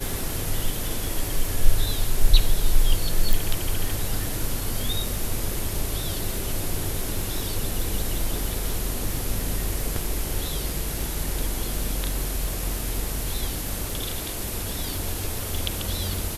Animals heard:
Hawaii Amakihi